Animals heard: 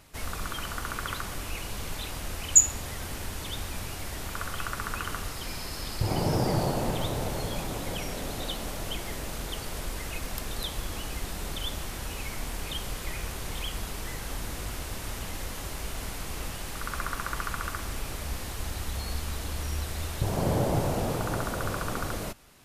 Black-headed Grosbeak, Northern Flicker, Orange-crowned Warbler, Pacific-slope Flycatcher